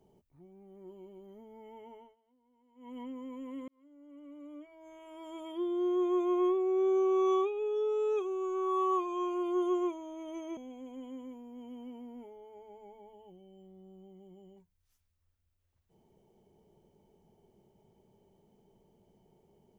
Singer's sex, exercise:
male, scales